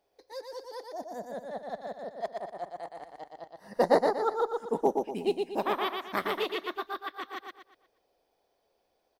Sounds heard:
laughter, human voice